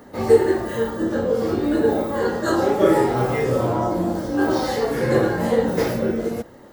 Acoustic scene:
crowded indoor